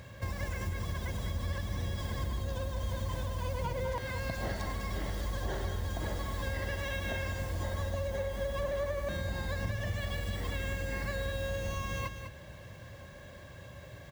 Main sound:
mosquito